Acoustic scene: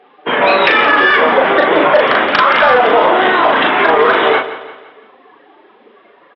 park